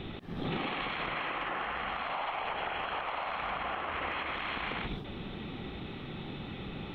Alien Beast Monster Growling
alien, beast, big, eating, growl, growling, monster, scary, unknown